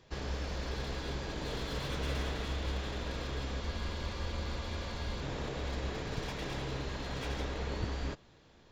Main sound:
fan